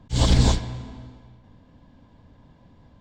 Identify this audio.
roboth breath
robot sound
sound recorded and processed with vst